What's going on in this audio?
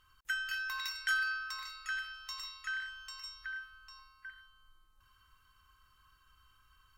Door bell
opening, ringing, closing, doors